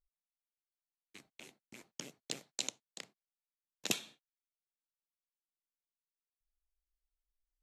23. Disparo flecha
disparo fleca foley
arms, shoot